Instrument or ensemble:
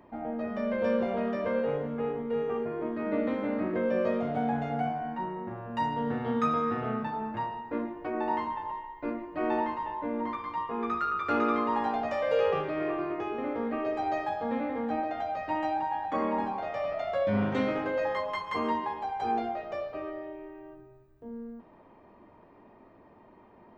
solo piano